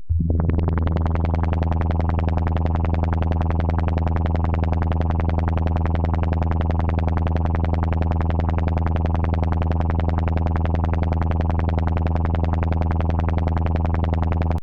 Modulation engine starts and runs.